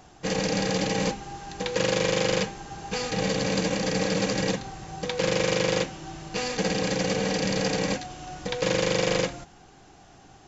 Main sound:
slide rail